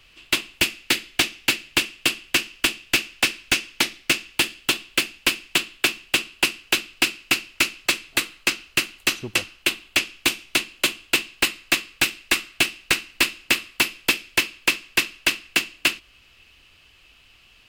Sense dengeln
sharpening a scythe on an anvil
3d-recording, anvil, binaural, country, country-life, countryside, field-recording, scythe, sharpening, village